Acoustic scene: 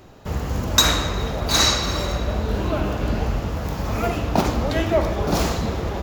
residential area